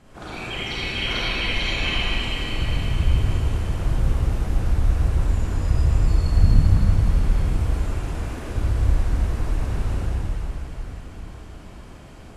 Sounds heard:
bird, wild animals, animal